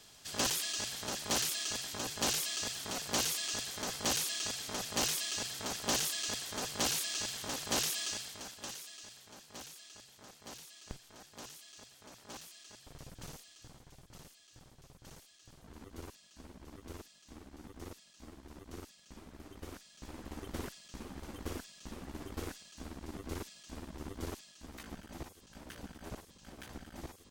one shot acid loop
Loop, Techno, Acid, shot